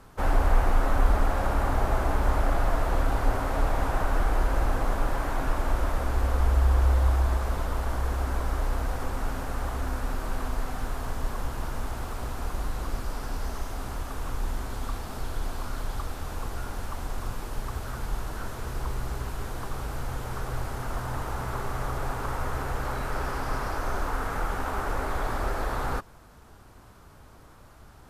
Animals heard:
Black-throated Blue Warbler